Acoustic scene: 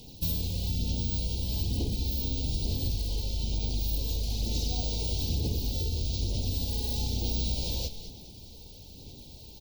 bus